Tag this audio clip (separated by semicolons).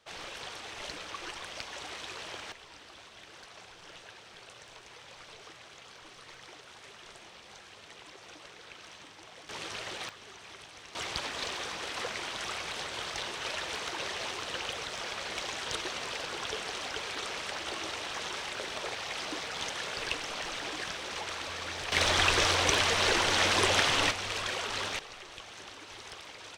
cars; flow; gurgle; river; shallow; stream; water